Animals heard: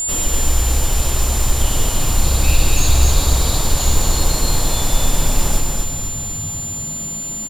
Black-capped Chickadee, Brown Creeper, Pine Warbler, Scarlet Tanager